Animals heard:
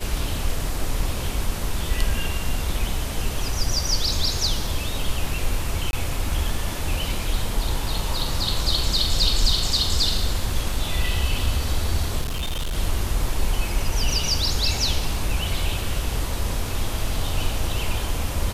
American Robin, Chestnut-sided Warbler, Ovenbird, Wood Thrush